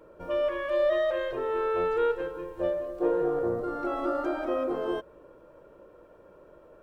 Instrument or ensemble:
wind octet